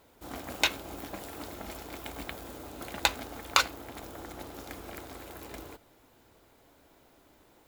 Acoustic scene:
kitchen